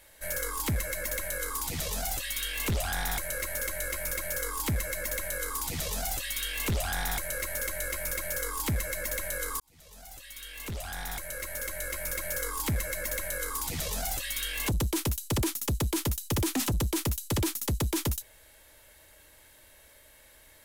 A short EDM Dubstep song that was created using Sony ACID Pro, Because the audio was originally over 1 minute long, I have separated it into two uploads, so if you want the full thing, you're going to have to attach Part Two onto the end of Part One yourself
Epic tunes
Dubstep, EDM, Music, Techno, Fast-pace